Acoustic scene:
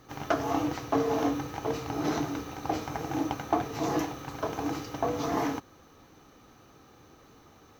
kitchen